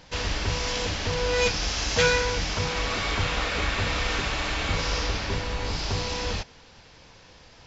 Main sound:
slide rail